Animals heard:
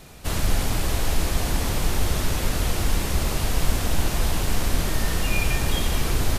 Hermit Thrush